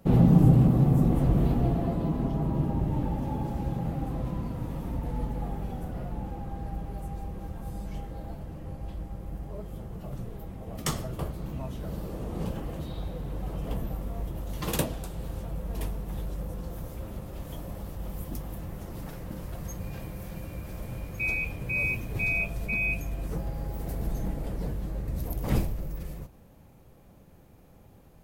The sound of doors opening and closing on subway.